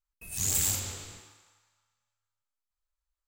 A cheap Behringer Mixer and a cheap hardware effects to create some Feedbacks.
Recorded them through an audio interface and manipulated in Ableton Live with a Valhalla Vintage Verb.
Then sound design to have short ones.